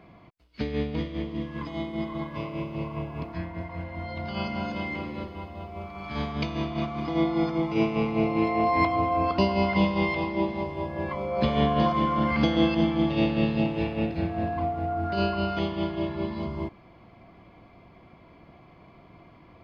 loop and meander
a little guitar loop I improvised